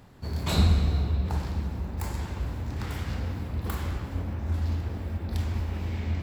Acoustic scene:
elevator